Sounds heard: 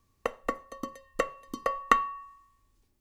dishes and pots and pans, domestic sounds and home sounds